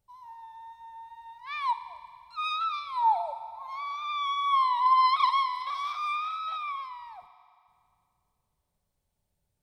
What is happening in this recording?
Making squeaky noise with my throat. Recorded on (stationary) MiniDisk. Microphone: Dynamic Ramsa WM-V001E. No Reverb.